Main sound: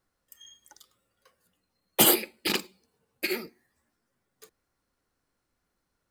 throat clearing